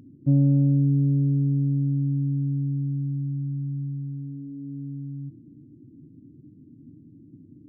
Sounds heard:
bass guitar, guitar, plucked string instrument, musical instrument, music